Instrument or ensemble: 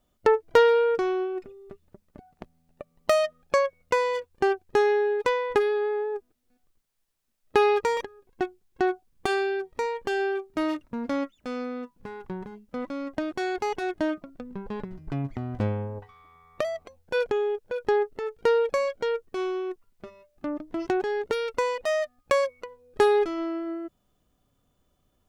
acoustic guitar